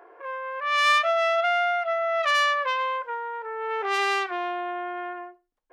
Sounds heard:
trumpet, brass instrument, musical instrument, music